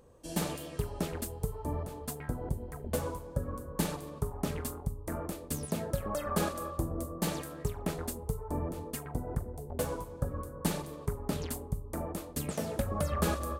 Small Sisters
140bpm, E, loop, Mixolydian, music